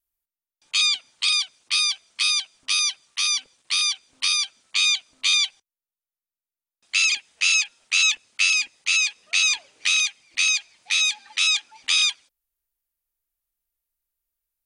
quero-quero
South american, south brazilian bird.
South, bird, brazilian